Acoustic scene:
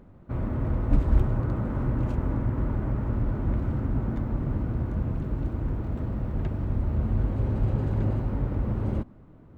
car